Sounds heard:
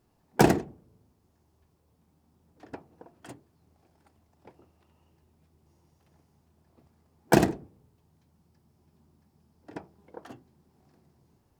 motor vehicle (road), vehicle